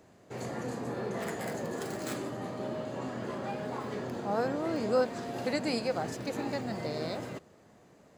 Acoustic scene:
crowded indoor